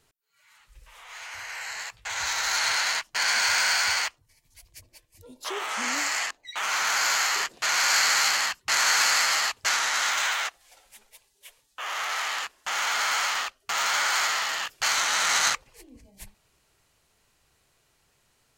This is the voice of a 3 week old cockatiel going crazy because I picked him up.
baby-bird, bird, cockatiel, field-recording, scream, screech